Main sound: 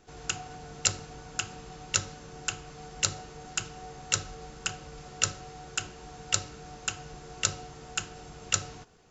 valve